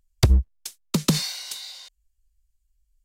Skrillex Equinox Style Drumloop
Tried to emulate the drum sound in Skrillex-Equinox. I love how low pitch and punchy these snares and kicks are so heres my interpretation. Layered accoustic drums with saturated electro ones. Enjoy!
loop, 909, Skrillex, Saturated, drum, Accoustic, Tape, kick, combo, snare, Punchy